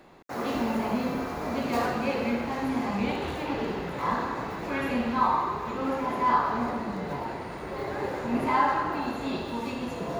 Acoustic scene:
subway station